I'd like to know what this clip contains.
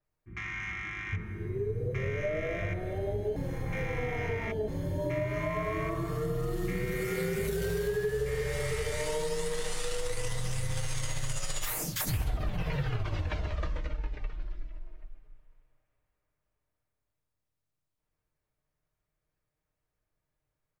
Sound design of the plasma cannon charging and firing at the space station. Enjoy it.
I ask you, if possible, to help this wonderful site (not me) stay afloat and develop further.